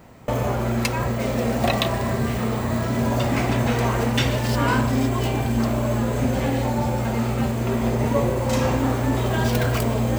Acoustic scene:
restaurant